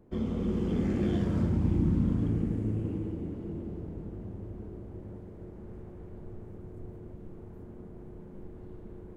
Aan de waterkant ter hoogte van Zuidledeplein
An atmospheric recording of life along the canal in Terdonk. Boats pass by, the occasional lorry passes by, the water hits the quay, summer insects chirp and a distant ferry drones. Recorded in August 2014 on a Roland R-26 with built-in omni and xy microphones then mixed down to stereo.
atmosphere, cricket, summer